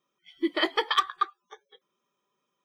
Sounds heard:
laughter, human voice